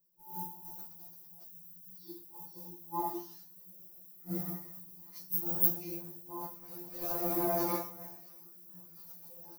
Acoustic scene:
elevator